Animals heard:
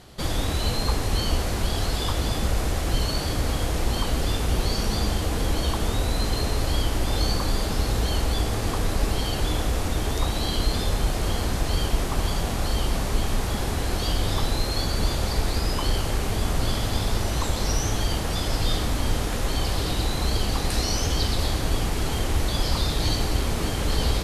American Goldfinch